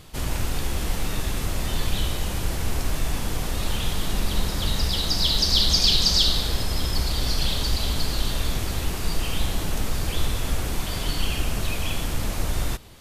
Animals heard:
Black-throated Green Warbler, Blue Jay, Ovenbird, Red-eyed Vireo